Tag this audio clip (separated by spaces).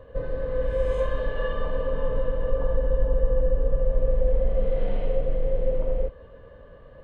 Ambient atmo atmossphere background cold crack Creep Creppy cubase dark game ghost granular halion haunted horrific Horror movie moving padshop sounddesign terrific video